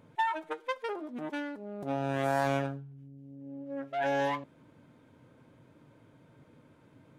An atonal lick on the alto sax, ending with a low overblown tone.